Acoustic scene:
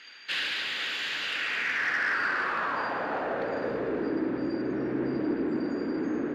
street